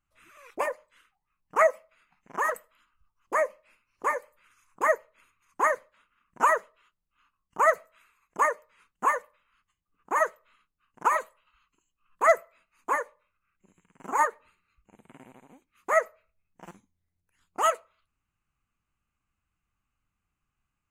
Chihuahua Barking
A wheezy old Yorkie/Chihuahua named Larry barking over and over and over again
yorkshire-terrier, yip, wheeze, incessant, nonstop, dog-barking, yorkie, chihuahua, dog, yap, barking